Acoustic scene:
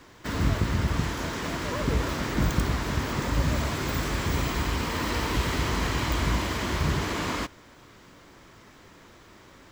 street